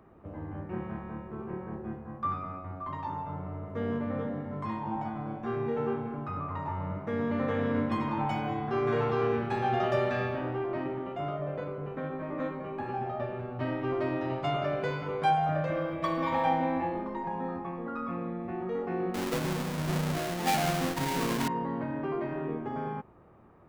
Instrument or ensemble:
solo piano